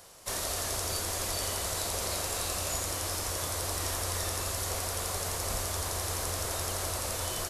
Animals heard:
Red-winged Blackbird, Song Sparrow